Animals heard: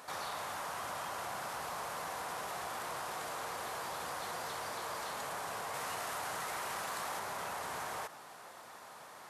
Ovenbird